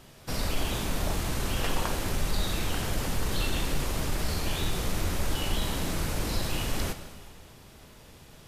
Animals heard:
Red-eyed Vireo